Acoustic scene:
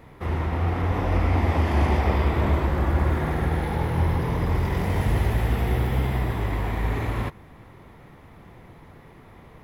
street